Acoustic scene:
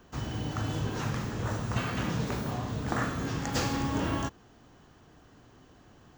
cafe